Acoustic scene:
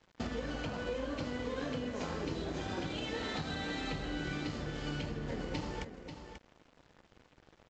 cafe